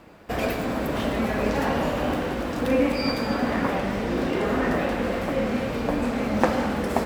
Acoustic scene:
subway station